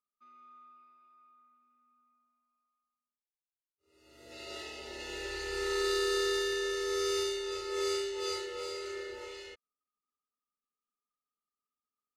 Cinematic Cymbal Screams 1
Scary cymbal-played-with-bow-sounds (Part 1)
cymbal, scream, drama, spooky, fear, horror, scary, suspense, effect, bow, movie, sfx, fx